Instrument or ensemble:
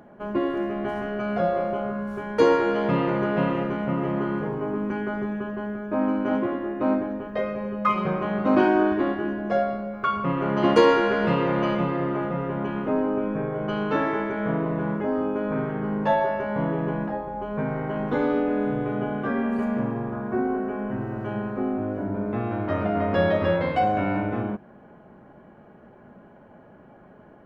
solo piano